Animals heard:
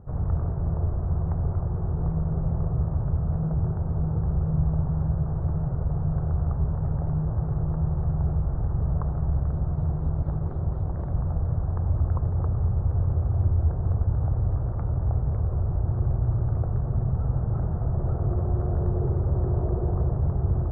Ovenbird, Veery